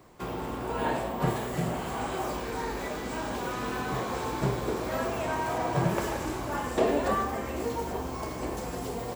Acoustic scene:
cafe